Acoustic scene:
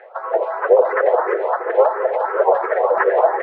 restaurant